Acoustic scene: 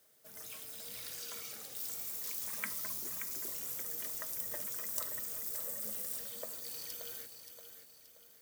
restroom